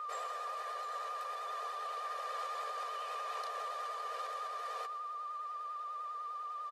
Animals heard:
Black-capped Chickadee